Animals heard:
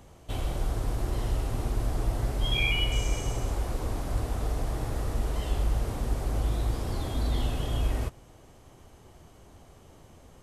Veery, Wood Thrush